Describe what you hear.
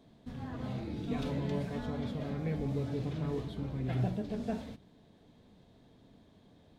Classroom Ambience (before class)
Ambient from a classroom where people are still not in their seat, it was before class at 3 PM. Recorded with Rode Videomic Pro.
ambiance, ambience, ambient, atmosphere, background, class, classroom, college, field-recording, general-noise, murmuring, school, soundscape, students, white-noise